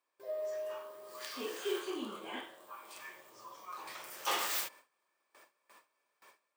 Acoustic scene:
elevator